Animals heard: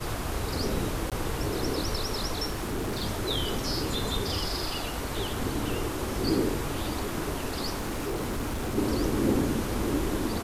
Dusky Flycatcher, Green-tailed Towhee, MacGillivray's Warbler, Western Tanager